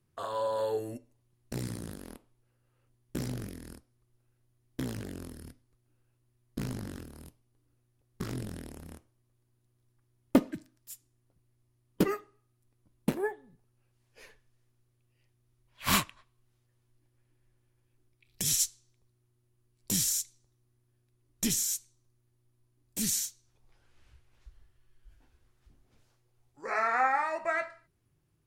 Beatbox sounds by Deadman as used in my DeadmanBeatbox soundfont and upcoming Deadman Beatbox VSTi.